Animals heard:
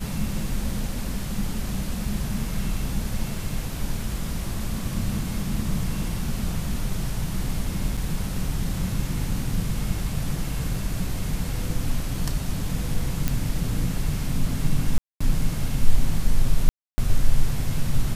Red-breasted Nuthatch